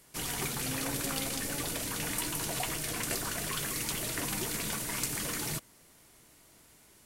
The sound of the Kingdoms of the Night exhibit at the Nenry-Doorly Zoo in Omaha, Nebraska, in the swamp near some bubbling water.